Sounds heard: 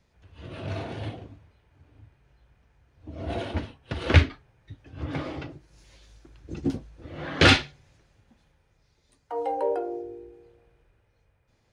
phone ringing, wardrobe drawer open close